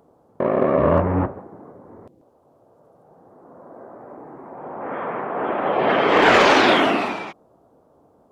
A-10 Warthog flyby and shooting.